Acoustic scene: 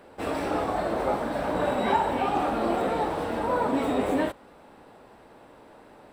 subway station